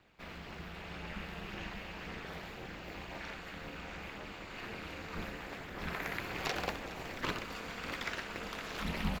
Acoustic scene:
residential area